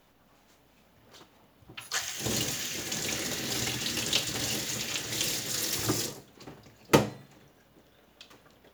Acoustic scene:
kitchen